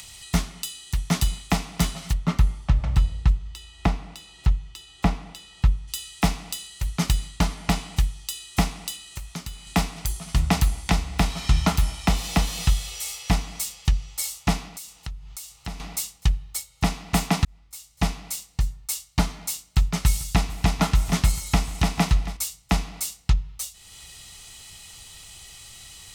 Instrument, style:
drum kit, rock